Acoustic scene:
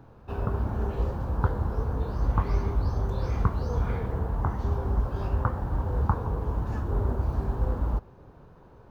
park